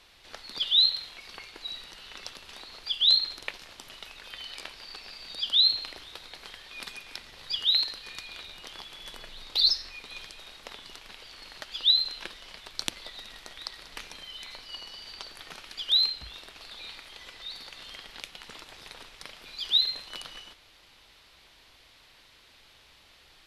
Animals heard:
Apapane, Iiwi